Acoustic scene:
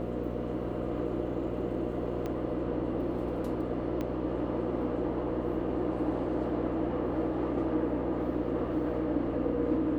subway